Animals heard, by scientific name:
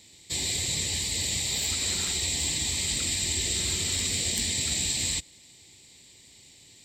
Tamasa tristigma